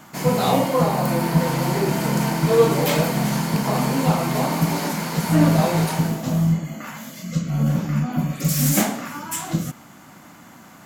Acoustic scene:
cafe